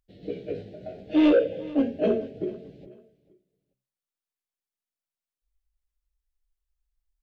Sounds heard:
laughter, human voice